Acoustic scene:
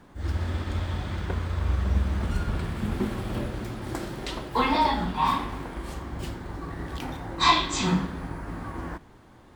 elevator